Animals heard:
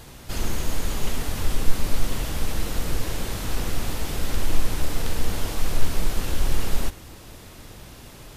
Winter Wren